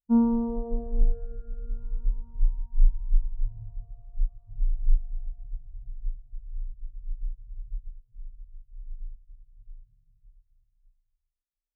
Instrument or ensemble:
grand piano